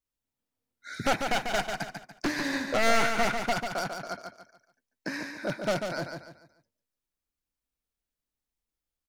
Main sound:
laughter